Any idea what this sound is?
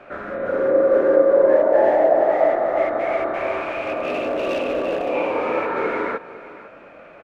A sort of low-pitch breathing-like sound of some big thing lurking in the deep, useful for background ambient on some kind of scary place.
All components of this were made from mixing various effects together in FL Studio.
ambient, breath, dark, deep, horror